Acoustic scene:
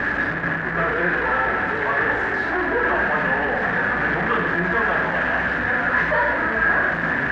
cafe